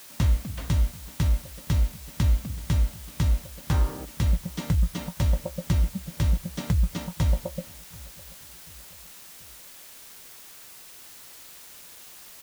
Don't Let Go LOOP 120 noVOX
Created in Reason 10 with NN19 patches. 120 bpm 4416